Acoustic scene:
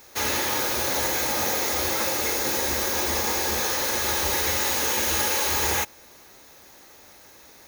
restroom